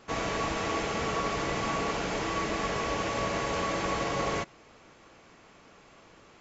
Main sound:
fan